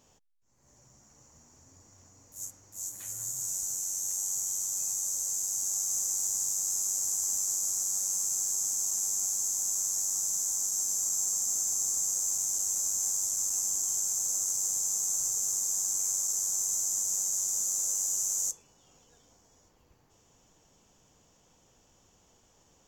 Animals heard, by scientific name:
Tibicina haematodes